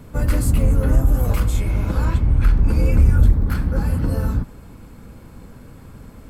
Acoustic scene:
car